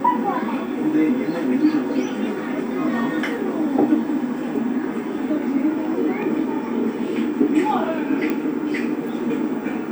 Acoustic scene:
park